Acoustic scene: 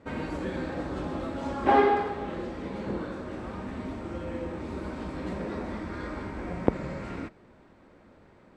cafe